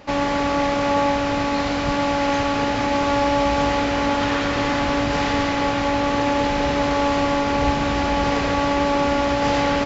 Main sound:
fan